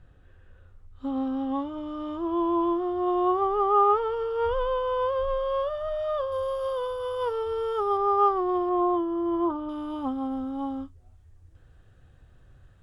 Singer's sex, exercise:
female, scales